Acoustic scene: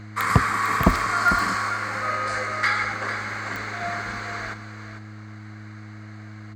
cafe